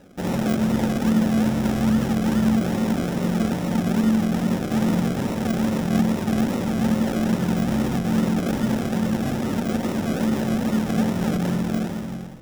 Background noise I
Background noise at Tallers building, vending machine area.